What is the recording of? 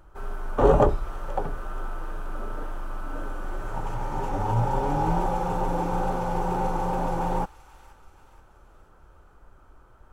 Firstline VCR-601 rewinding a 3 hours tape. Recorded with Audacity using a Samson Meteor mic.
fast-forward, old, rew, rewind, tape, videocassette